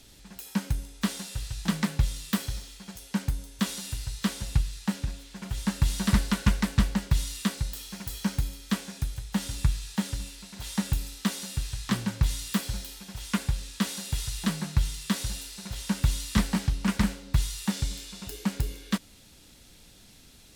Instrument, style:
drum kit, afrobeat